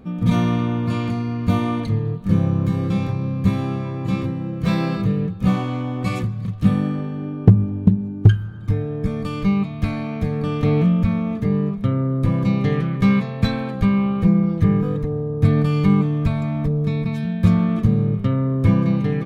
This is easey acoustic composition, like minor country music. Temp = 150 btm. Key in "D".
acoustic, chords, clean, country, guitar, Open, open-chords